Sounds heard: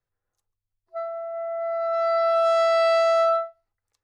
wind instrument and woodwind instrument, musical instrument, music